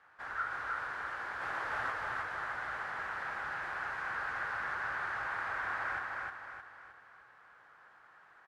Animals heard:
American Crow